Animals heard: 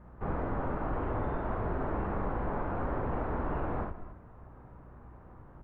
Black-headed Grosbeak, Hermit Thrush, Hermit Warbler